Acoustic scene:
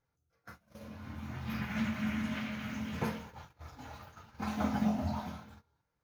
restroom